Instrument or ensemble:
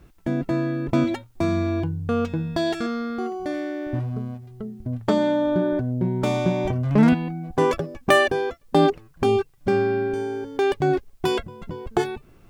acoustic guitar